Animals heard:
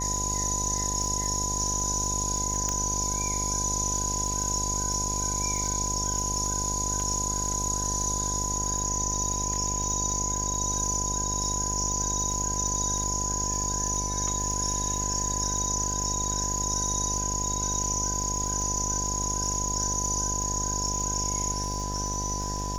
Amazonian Trogon, Black-faced Antthrush, Buff-breasted Wren, Goeldi's Antbird, Gray-fronted Dove, Long-winged Antwren, Mealy Parrot, Plain-winged Antshrike, Spot-winged Antshrike, unidentified bird